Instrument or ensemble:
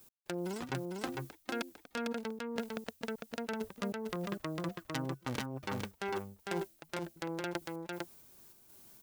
acoustic guitar